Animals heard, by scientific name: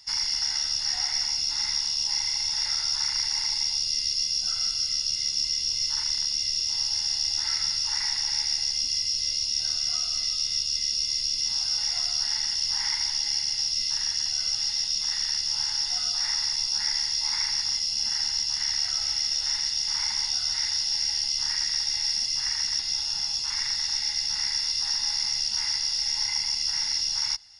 Boana albopunctata